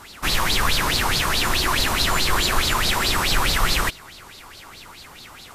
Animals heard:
Golden-crowned Kinglet